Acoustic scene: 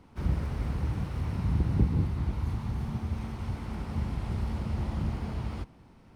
street